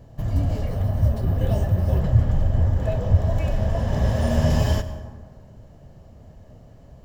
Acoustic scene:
bus